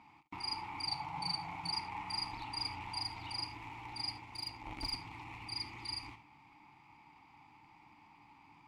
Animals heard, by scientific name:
Gryllus campestris